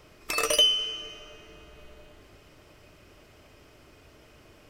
Fretless Zither "pin-drop" Gliss
A gliss using the small ends of the wires on a fretless zither where they meet the tuning pegs. Rather strange sound.
glissando, zither, pluck, fretless-zither